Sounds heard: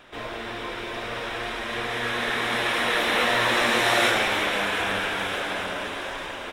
engine